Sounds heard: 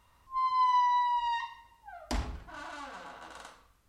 squeak